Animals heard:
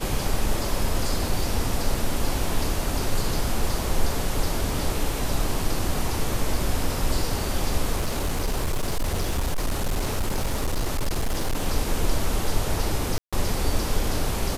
Eastern Chipmunk